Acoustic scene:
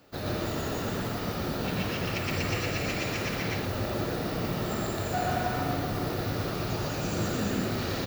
park